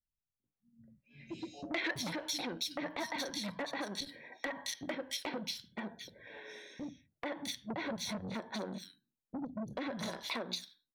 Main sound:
cough